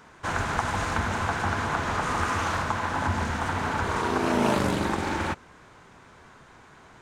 Driving in Streamwood IL with the windows down (05-04-2009)
An excerpt from some in-car driving recordings I made with the windows wound down. My starting point is geotagged. I first turn right out of Trail Ridge Court in Streamwood, IL, then wait to turn left at the intersection of Schaumburg Road and South Sutton Road. I then head north on IL Route 59. The car is a 1996 Chrysler LHS 3.5L V6 (note the recognizable sound of the creaky Chrysler transmission as I slow to a stop). My recording setup was two Audio Technica AT851A boundary mics, mounted upside down on the interior roof and facing out of the driver and passenger windows (with appropriate wind protection), running through a mixer into a Zoom H4.